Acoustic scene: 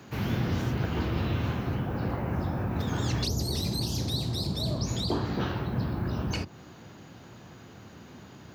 park